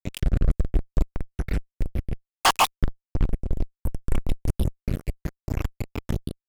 closing a cupboard
breakfast, cupboard